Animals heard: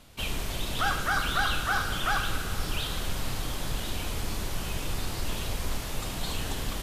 American Crow, Red-eyed Vireo